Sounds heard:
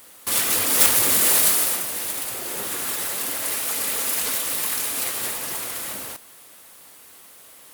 waves and surf, ocean, water